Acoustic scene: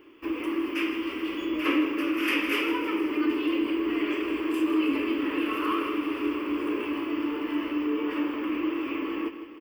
cafe